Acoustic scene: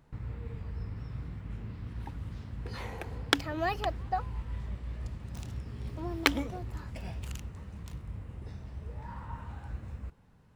residential area